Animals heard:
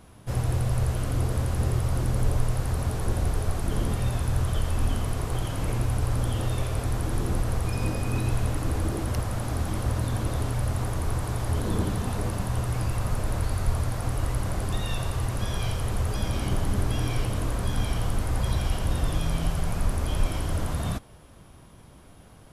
American Robin, Blue Jay